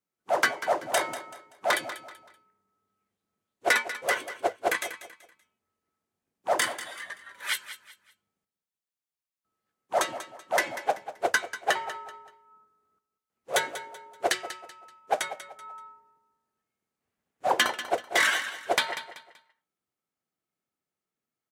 Combo shovels
An awesome set of combo shovel fighting moves. The possibilities are endless!
bang, clang, clink, hit, shovel, smash, whack